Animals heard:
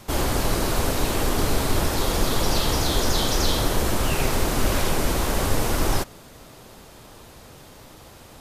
Chestnut-sided Warbler, Ovenbird, Veery